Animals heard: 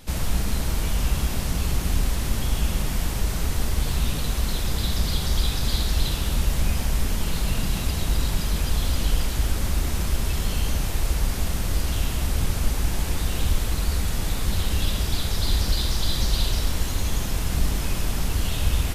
Black-capped Chickadee, Ovenbird, Red-eyed Vireo